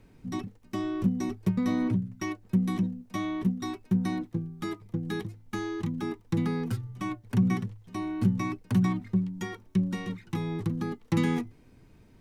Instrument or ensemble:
acoustic guitar